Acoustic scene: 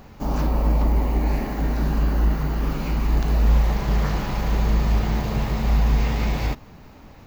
street